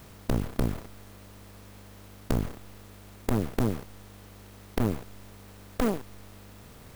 synth tom 2 setting on Yamaha PSS170, this is a high sound
80s, drum, portasound, pss170, retro, synth, tom, yamaha